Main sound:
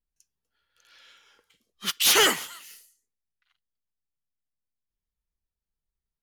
sneeze